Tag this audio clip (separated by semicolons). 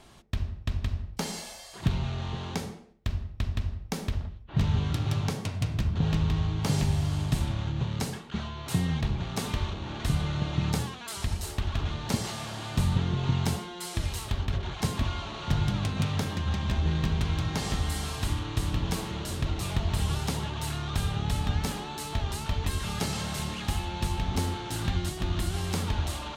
Backing; Heavy; Rock; Metal; Rhythm; Guitar; Drums; Hard; Music; 120; Bass; Loop; BPM